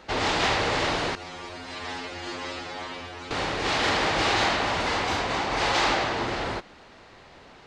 The subway as a train passes under as heard from the grate on the street on 5th Aveneue in New York City recorded with DS-40 and edited in Wavosaur.